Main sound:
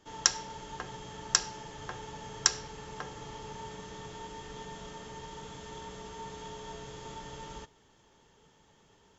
valve